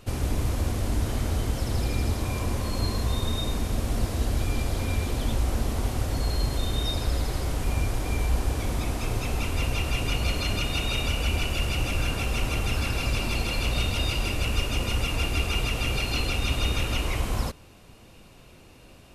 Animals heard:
Black-capped Chickadee, Northern Flicker, Tufted Titmouse